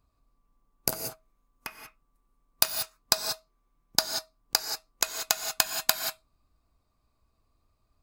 Light metal impacts, almost plastic sounding.